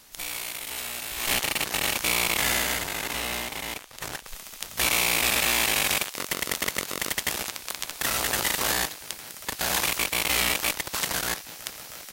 Might have to flick through to find some interesting bits. Can't remember what happened at 2:40 mins but it gives a weird sound so I left it. Recorded with a telephone pickup coil to get that electromagnetic sound.